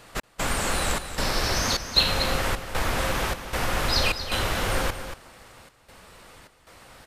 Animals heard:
Black-throated Blue Warbler, Blackburnian Warbler, Red-eyed Vireo